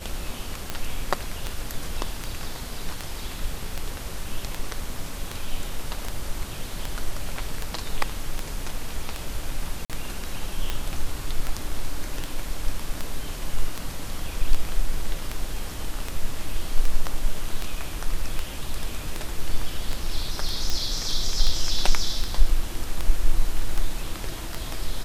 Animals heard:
Ovenbird, Red-eyed Vireo